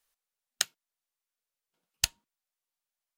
Immersion heater switch, on and off.
switches, electricity, heater, domesticclunk, off, immersion, switch, click, electric